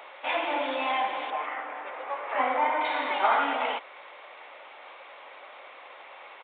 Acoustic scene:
crowded indoor